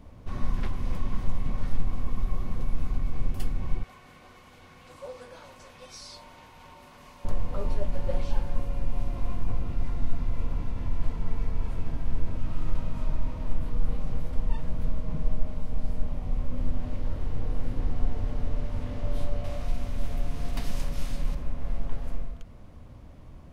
Train interior Antwerp
passenger-train, express, interior, rail-road, iron, antwerp, locomotive